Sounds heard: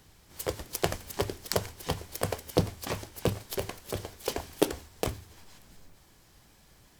run